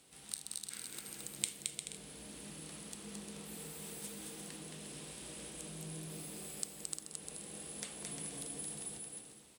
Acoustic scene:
elevator